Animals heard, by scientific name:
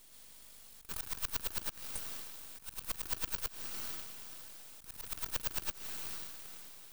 Parnassiana chelmos